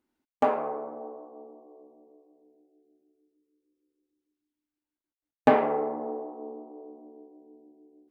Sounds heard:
drum, percussion, musical instrument, music